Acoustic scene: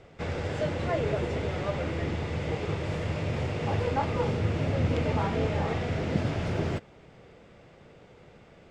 subway